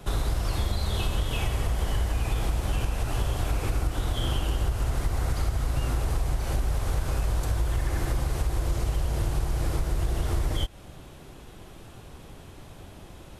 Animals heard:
Veery